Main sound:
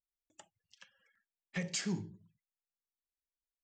sneeze